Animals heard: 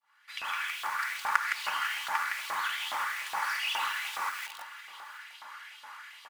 Red-eyed Vireo